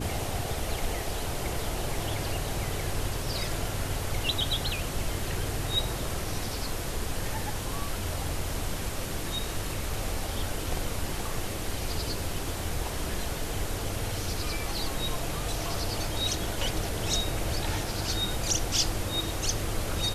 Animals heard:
Pygmy Batis, Red-backed Scrub-Robin